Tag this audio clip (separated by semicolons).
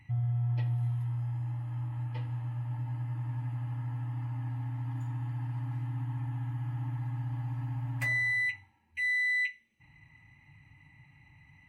music152; kitchen